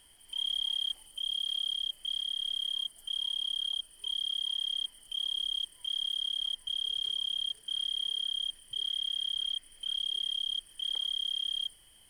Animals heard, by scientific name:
Oecanthus pellucens